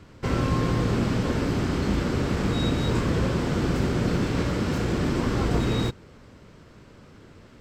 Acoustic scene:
subway